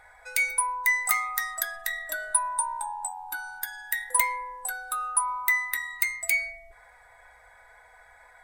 hilltop tea musicbox
Two cycles of music box melody. That music box came to me in a decorative Hilltop tea can.
Recorded by Sony Xperia C5305.